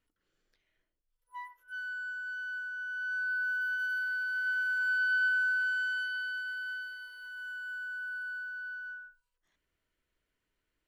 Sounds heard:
wind instrument and woodwind instrument, musical instrument, music